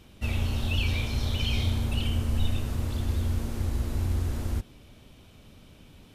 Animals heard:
American Robin, Ovenbird